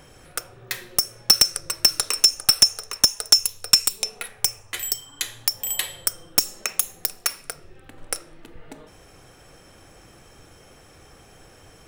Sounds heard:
bicycle bell, alarm, bicycle, vehicle, bell